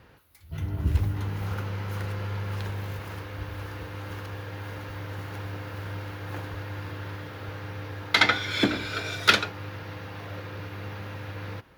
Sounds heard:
cutlery dishes, footsteps, microwave